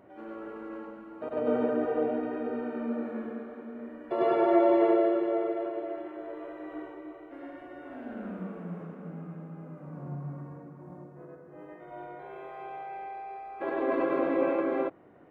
A wacom-tablet live improvisation of a spectral-analysis of piano chords